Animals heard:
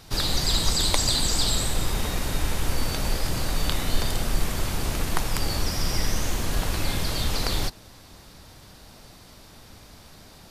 Black-and-white Warbler, Black-throated Blue Warbler, Eastern Wood pewee, Ovenbird, White-throated Sparrow, Wood Thrush